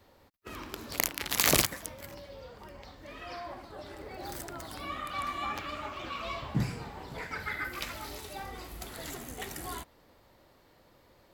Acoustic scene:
park